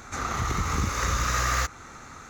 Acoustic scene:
street